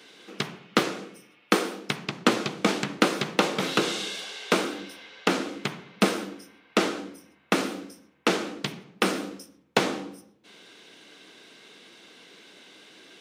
Midnight Drum 88bpm
Slow heavy rock drums 88bpm. good slow rock jams. Drums with add congos
88bpmm, congo, heavy, rock, Slow